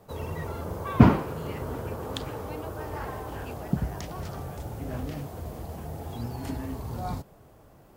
Dogs barking on a prairie
Some humans also call the dogs and talk some. The dogs are running and playing on a prairie the whole time.
Recorded with a NTG3 on a MixPre6.
barking, calls, dogs, whistles